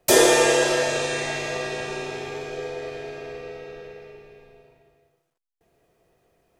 cymb crashlite3
a percussion sample from a recording session using Will Vinton's studio drum set.
hi, cymbal, crash, percussion